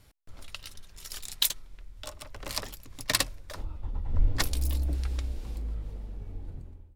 keys in ignition and start